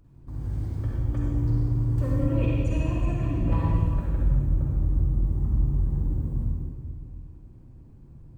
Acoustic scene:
car